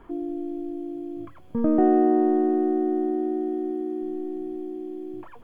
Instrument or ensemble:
electric guitar